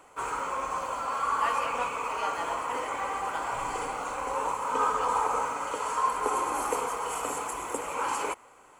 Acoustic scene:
subway station